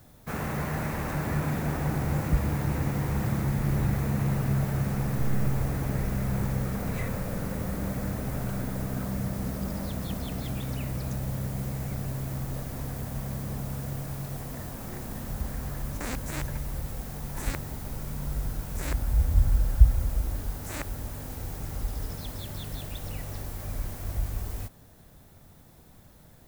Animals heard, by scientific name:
Poecilimon luschani